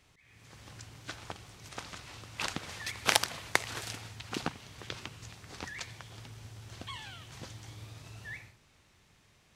Walking on Trail in Spring with Birds
Walking on a forest trail in spring